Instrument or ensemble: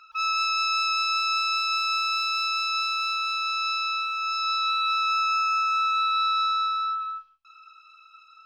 oboe